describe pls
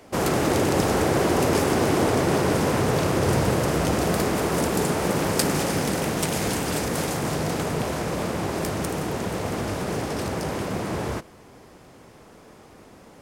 Wind gusts in city park
Winter winds gust through a city park along with occasional bird song and leaf rustle.
Recorded with an ORTF setup Neumann KM184 pair and a Sound Devices MixPre-6 II